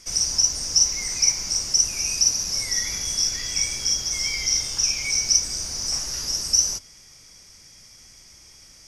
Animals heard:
Amazonian Grosbeak, Hauxwell's Thrush, Solitary Black Cacique